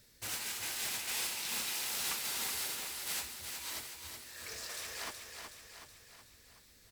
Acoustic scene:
kitchen